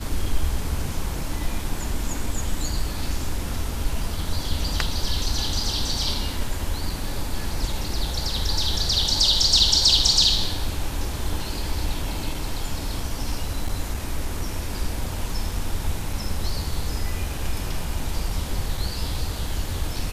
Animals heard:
Black-and-white Warbler, Black-throated Green Warbler, Eastern Phoebe, Ovenbird